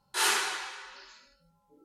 Bonks, bashes and scrapes recorded in a hospital at night.